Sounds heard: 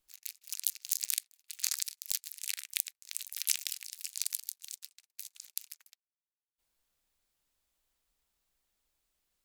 crumpling and crinkling